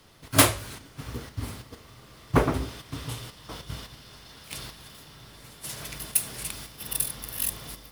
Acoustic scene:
kitchen